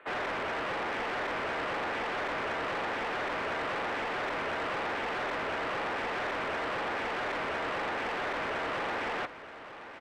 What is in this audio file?
Rocket Take-off Sound
A sound created by modifying white noise in Audacity to create a rocket-like sound.